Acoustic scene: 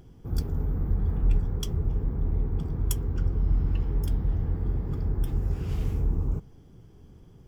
car